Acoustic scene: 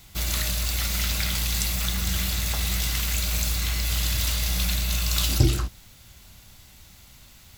restroom